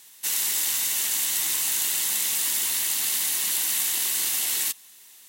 19.1 - water tap
bathroom, CZ, Czech, Panska, running, tap, water